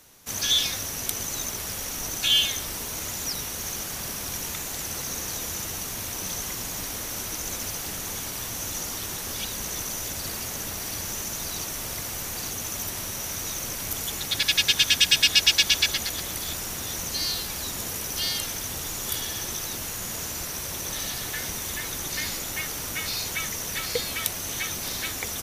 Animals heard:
Egyptian Goose